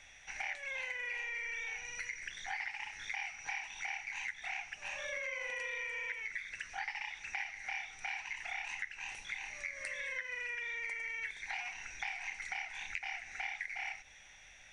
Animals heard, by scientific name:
Boana raniceps, Leptodactylus podicipinus, Physalaemus albonotatus, Pithecopus azureus